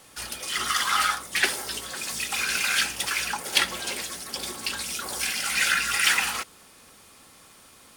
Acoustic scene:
kitchen